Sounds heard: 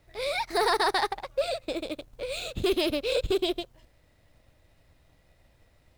laughter, human voice